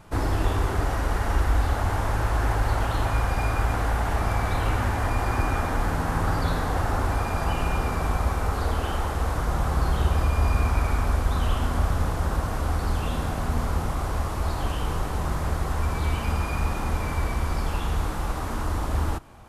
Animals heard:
Blue Jay, Red-eyed Vireo